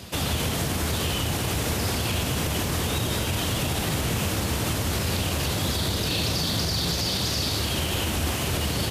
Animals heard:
Ovenbird, Red-eyed Vireo